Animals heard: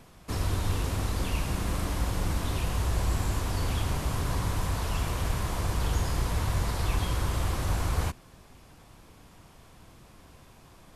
Red-eyed Vireo